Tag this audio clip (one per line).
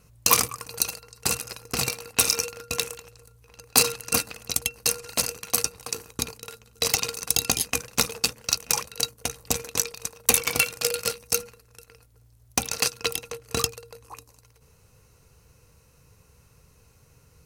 container
ice
Jabbing
liquid